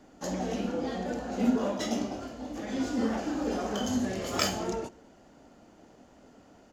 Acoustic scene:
restaurant